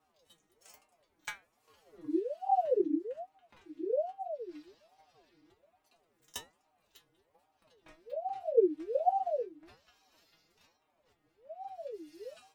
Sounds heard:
chewing and mastication